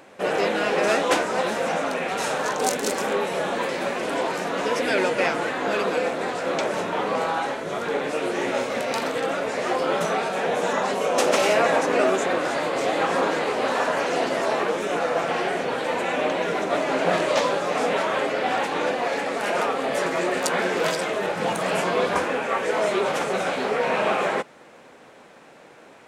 lively bar ambiance, noise of glasses, conversations in Spanish. Olympus LS10 recorder. Cerveceria Santa Barbara, Madrid